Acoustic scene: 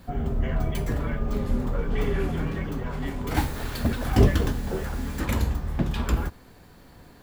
bus